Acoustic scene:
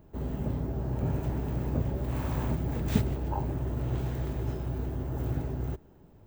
car